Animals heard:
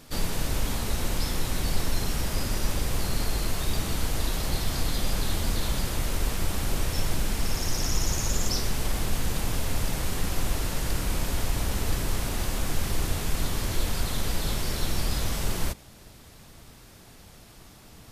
Black-throated Green Warbler, Northern Parula, Ovenbird, Winter Wren